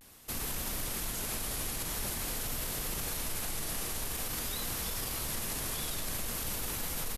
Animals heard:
Hawaii Amakihi